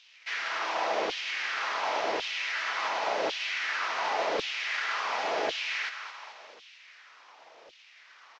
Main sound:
fan